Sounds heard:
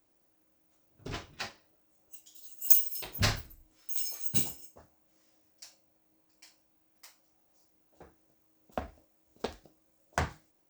door open close, footsteps, keychain, light switch